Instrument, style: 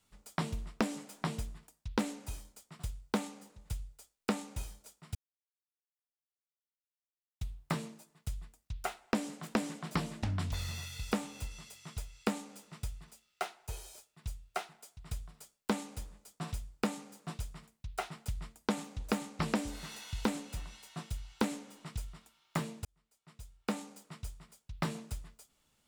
drum kit, rock